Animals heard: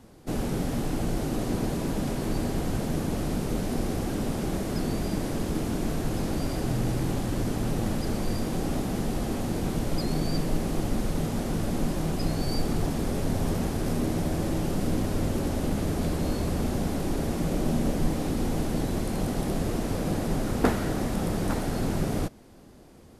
Killdeer